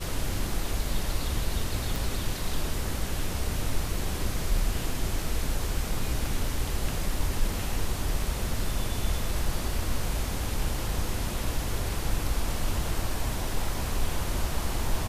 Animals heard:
Ovenbird, White-throated Sparrow